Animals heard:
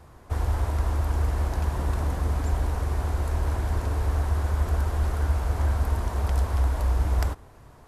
unidentified bird